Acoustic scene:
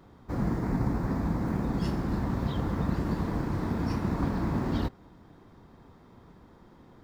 residential area